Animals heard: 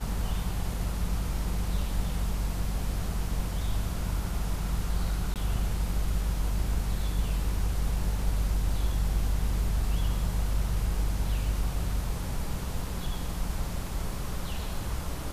Blue-headed Vireo